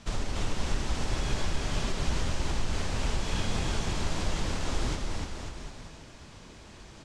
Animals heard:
Blue Jay